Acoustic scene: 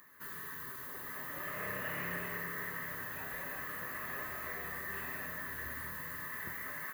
street